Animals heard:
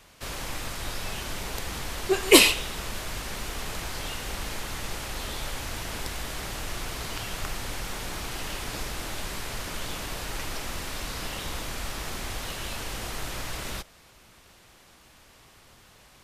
Red-eyed Vireo